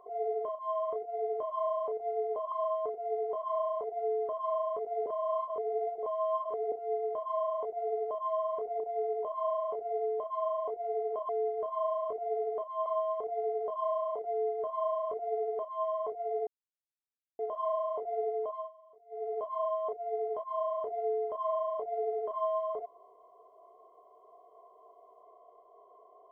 Synth emulated emergency car siren.
ambulance, simulated, emergency, synthesized, siren, alarm